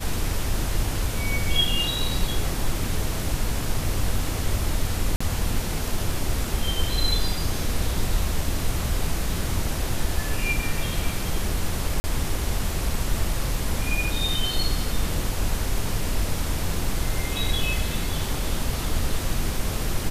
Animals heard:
Hermit Thrush, Ovenbird